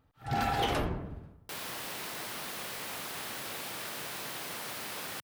Spaceship Door Open
A spaceship door sound made for a game jam game.
door, heavy, mechanical, metal, open, opening, spaceship